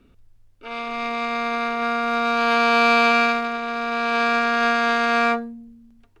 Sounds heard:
bowed string instrument, musical instrument, music